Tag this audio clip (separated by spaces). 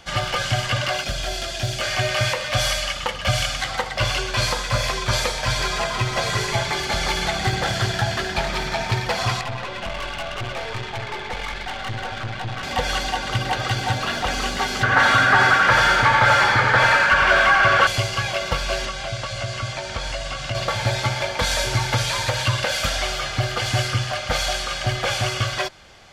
Java Rajiwali drums Busking jaya pendopo xylophone Asia field-recording contemporary Jogja kendang sekaa karawitan street-performance Yogyakarta kebyar swara hit percussion